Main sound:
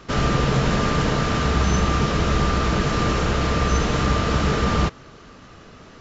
fan